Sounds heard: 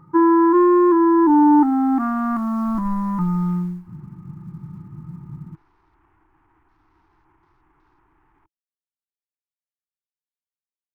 wind instrument and woodwind instrument, musical instrument, music